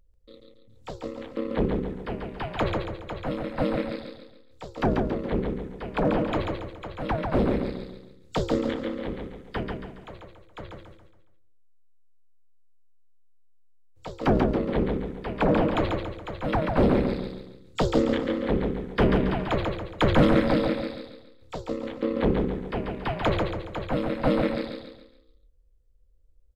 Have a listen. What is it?
MultiTwang for FrSnd
More with the twangs already like previous file upload Had some fun with delay analog and suchlike in Adobe Audition v3